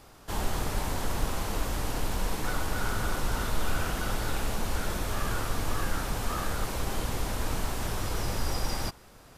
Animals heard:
American Crow, Purple Finch, Yellow-rumped Warbler